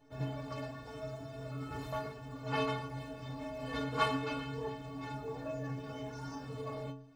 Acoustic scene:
crowded indoor